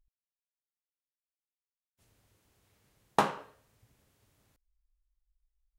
Noise from pub/club/bar